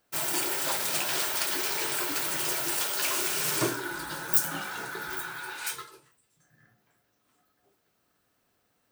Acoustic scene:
restroom